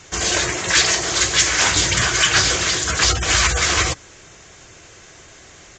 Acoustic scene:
kitchen